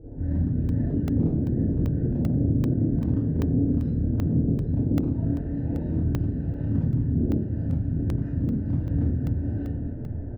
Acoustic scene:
residential area